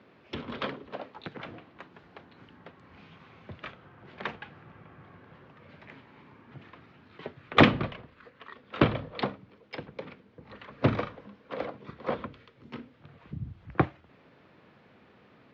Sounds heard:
footsteps, window open close